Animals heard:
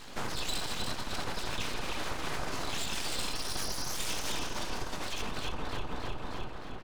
Black-throated Blue Warbler, Red-eyed Vireo